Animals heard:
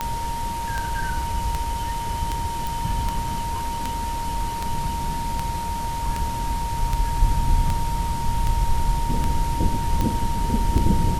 Long-tailed Manakin